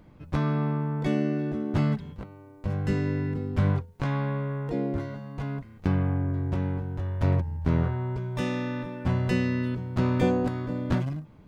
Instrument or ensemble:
acoustic guitar